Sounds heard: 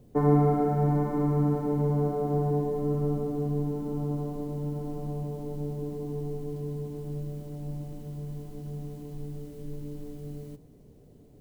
piano, keyboard (musical), musical instrument, music